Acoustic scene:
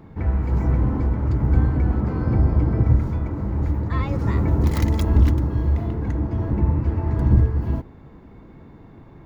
car